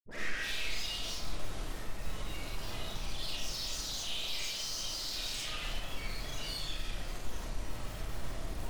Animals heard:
Blue Jay, Ovenbird, Swainson's Thrush